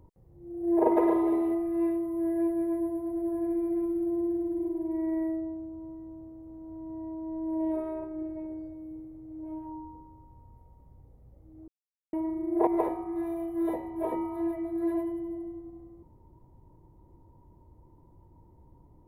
Spinning an antique propeller while exploring an architectural salvage shop. It makes a beautiful droning sound.